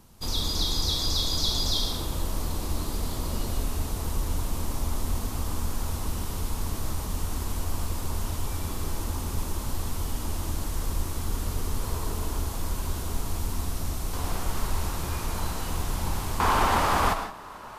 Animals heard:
Ovenbird